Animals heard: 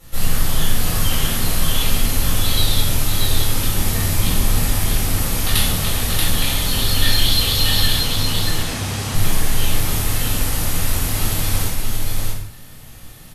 Eurasian Skylark, Hawaii Amakihi